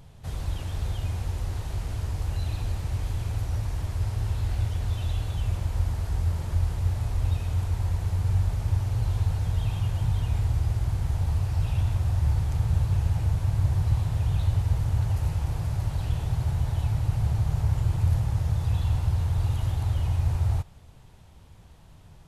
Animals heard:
Red-eyed Vireo, Veery